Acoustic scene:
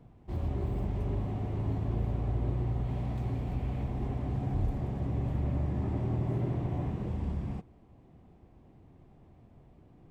bus